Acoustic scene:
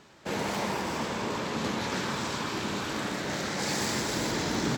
street